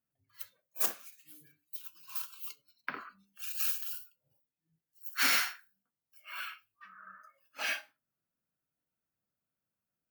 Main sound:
sneeze